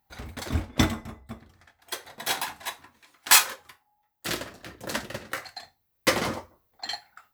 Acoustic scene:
kitchen